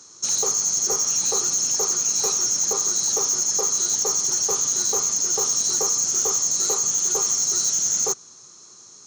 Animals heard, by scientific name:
Boana faber, Leptodactylus notoaktites